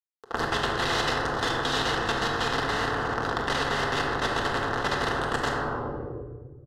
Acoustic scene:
crowded indoor